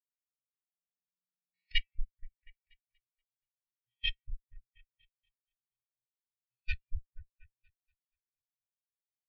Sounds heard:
bird, wild animals, animal